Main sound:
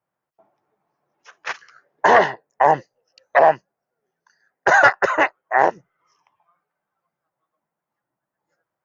cough